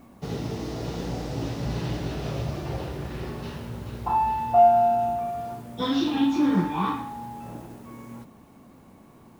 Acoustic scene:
elevator